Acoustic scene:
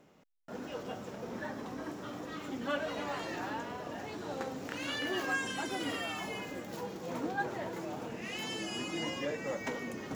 crowded indoor